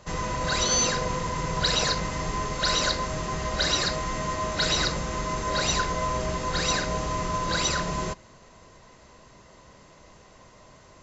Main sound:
slide rail